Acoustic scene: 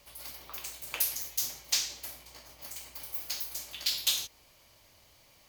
restroom